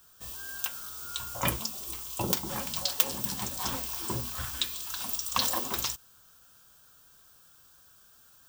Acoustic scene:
kitchen